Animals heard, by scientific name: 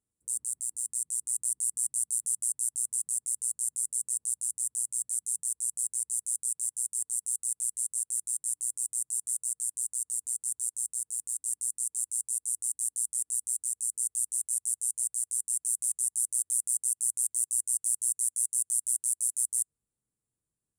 Diceroprocta texana